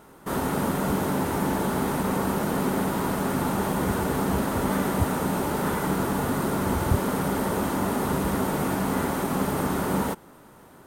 Room Tone - Empty room with AC & desktop computer running
Simple room tone recorded with my cheap android phone in an empty room, with the AC and a desktop computer running in the background.
AC, hum, room-tone, background, room-noise, ambience, room, empty, roomtones, roomtone, background-sound, desktop, computer, general-noise, ambient